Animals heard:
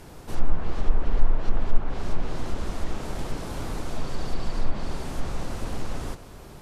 Dark-eyed Junco